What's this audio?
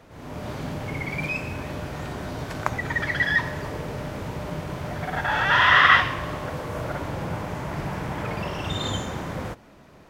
Recording of a Black Spider Monkey chattering and screaming. Recorded with a Zoom H2.